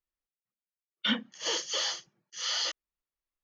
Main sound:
sneeze